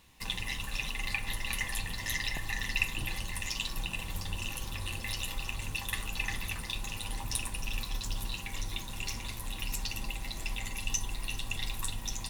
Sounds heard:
bathtub (filling or washing), domestic sounds and home sounds